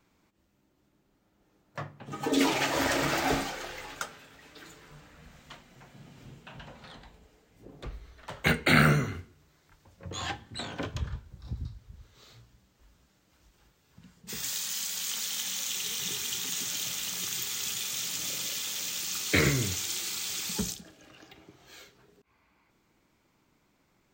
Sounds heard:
door open close, light switch, running water, toilet flushing